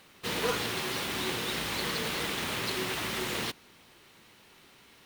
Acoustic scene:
park